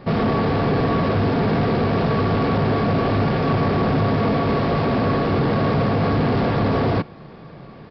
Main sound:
fan